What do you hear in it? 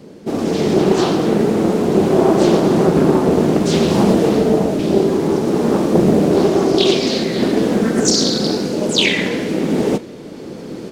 20111206 01.town.square
quiet afternoon ambiance with birds (Starling) singing recorded at the Town Hall Square of Valencia de Alcantara (Caceres, Spain)
ambiance, birds, field-recording, Starling